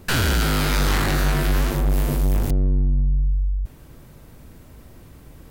BassIndi5 (heavy)
A short Bass , Its hard , and its good for Hardcore Tracks
gabba, hardcore, gabber, loud, bass, sick, terror, hard, noize